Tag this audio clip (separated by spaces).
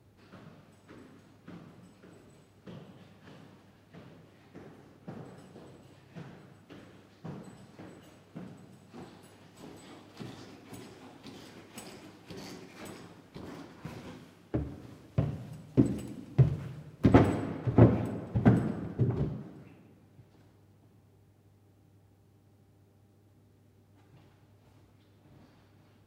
door Noirlac-Abbey footsteps France creak